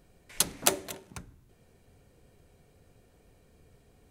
A door opening in wet
wet-door, door, door-open